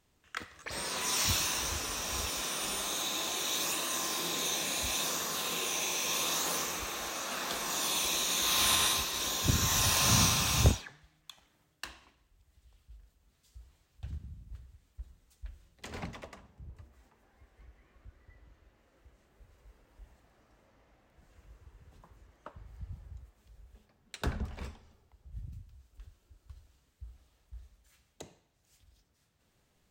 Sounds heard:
footsteps, light switch, vacuum cleaner, window open close